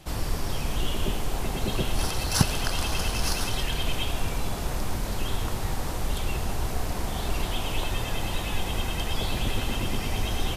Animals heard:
Black-throated Green Warbler, Red-breasted Nuthatch, Red-eyed Vireo